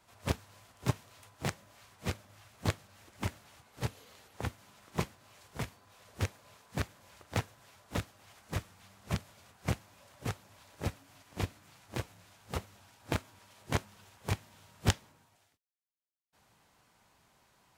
Flapping wings (foley)
It's a foley made with my underwear ;p
wings, flap, foley, flapping